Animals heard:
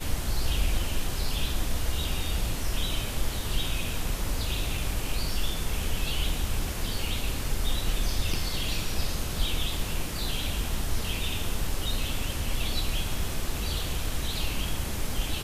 Indigo Bunting, Red-eyed Vireo